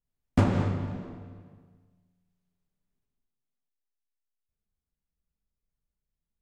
Davul(Greek ethnic instrument) Beat Recorded in Delta Studios. Double Beat.
Effect used: Small prison hall Space Designer